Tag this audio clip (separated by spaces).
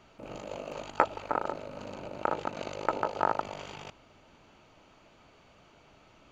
piezo contact-mic coffe-machine vibration rattle expresso-cup homemade